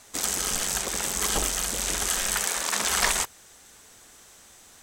Brake Gravel Med Speed OS
Mountain Bike Braking on Gravel